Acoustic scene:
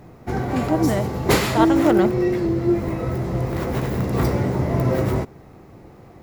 crowded indoor